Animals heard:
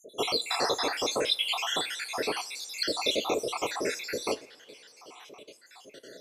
Black-throated Blue Warbler, Red-eyed Vireo